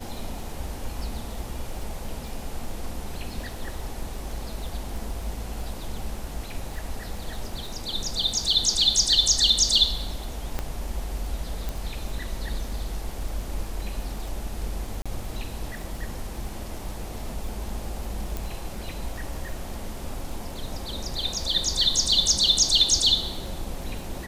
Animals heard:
American Goldfinch, American Robin, Ovenbird